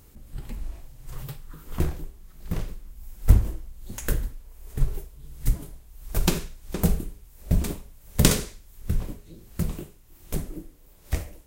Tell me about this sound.
Getting down from stairs
floor, downstairs, steps, footsteps, walk, walking, stairs